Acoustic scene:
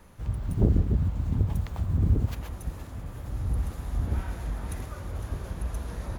residential area